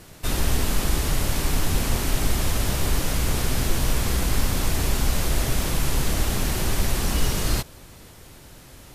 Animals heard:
Hermit Thrush, Magnolia Warbler